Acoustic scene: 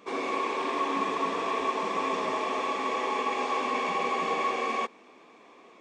subway station